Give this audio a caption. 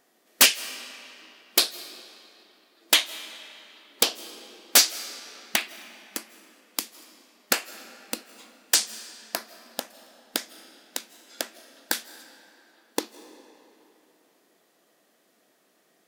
slap slaps hit punch punches foley
hit, slaps, punch, punches, slap